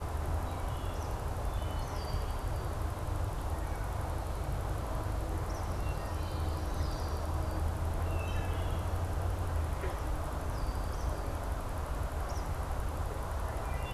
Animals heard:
Eastern Kingbird, Red-winged Blackbird, Wood Thrush